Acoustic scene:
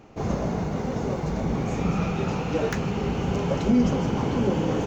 subway